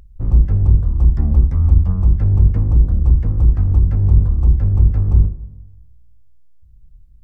Bass seq P101
Bass-guitar processed sequence in C-key at 175-bpm
175-bpm, Bass, C-key, acid, bass-guitar, beat, guitar, key-C, loop, processed, sample, sequence